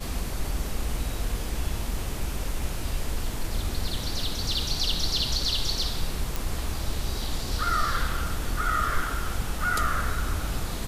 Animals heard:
American Crow, Ovenbird, Red-eyed Vireo